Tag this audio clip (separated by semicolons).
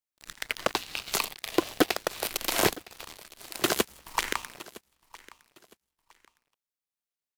sound; step; BREAK; footstep; freeze; snow; ice; frost; crack; field-recording; cold; foot; winter; frozen; walk; effect